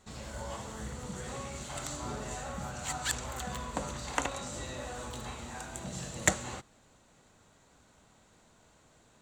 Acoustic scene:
restaurant